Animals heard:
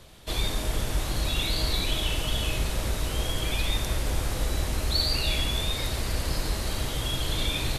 Eastern Wood-Pewee, Veery